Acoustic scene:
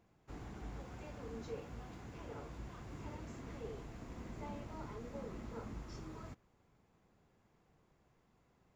subway